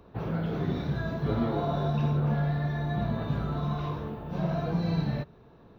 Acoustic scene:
cafe